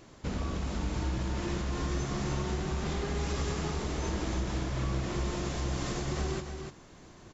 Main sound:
fan